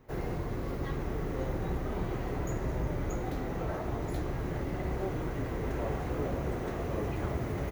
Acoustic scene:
crowded indoor